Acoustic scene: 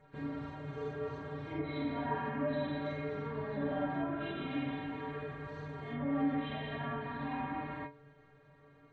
subway station